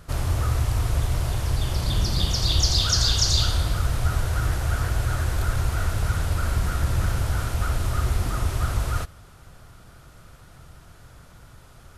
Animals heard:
American Crow, Ovenbird